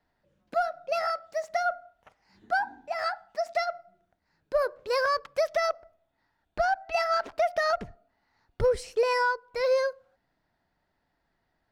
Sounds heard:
singing, human voice